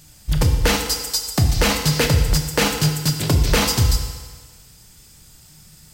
Breaks Pigpen Beat
big beat, dance, funk, breaks
breaks, funk, dance, beat, big